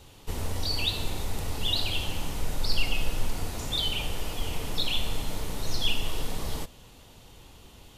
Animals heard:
Red-eyed Vireo